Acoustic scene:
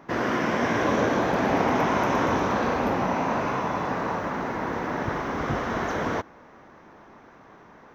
street